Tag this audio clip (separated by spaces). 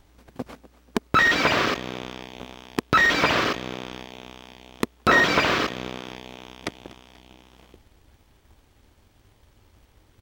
ambeint circuit-bent circuits electro glitch noise slightly-messed-with static-crush